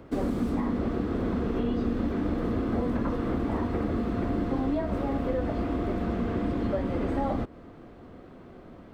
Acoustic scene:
subway